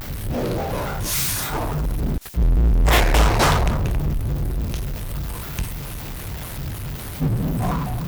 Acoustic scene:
elevator